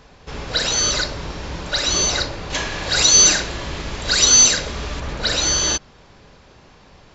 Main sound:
slide rail